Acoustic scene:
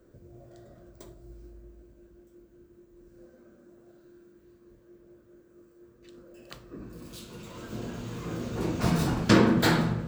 elevator